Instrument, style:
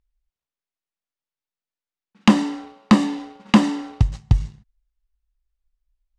drum kit, funk